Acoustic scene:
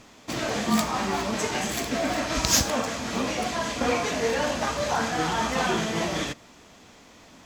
cafe